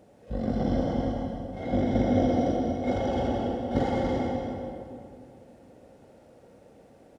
A dying dragon or monster
dragon, or, dying, creature, monster